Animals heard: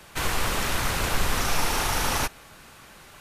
Red Squirrel